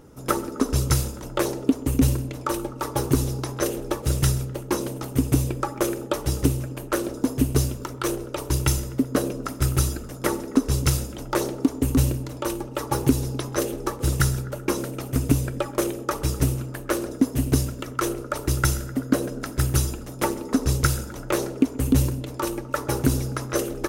Psychedelic seven percussion loop
A simple 7/8 percussion loop of two frame drums and a bongo drum, with a peculiar "psychedelic" fx feeling (to my taste).
fx, bongo, frame-drum, groove, percussion, loop